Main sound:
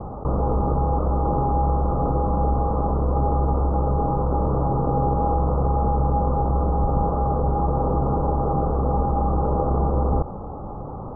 fan